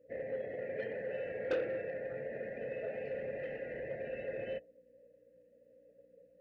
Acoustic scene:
cafe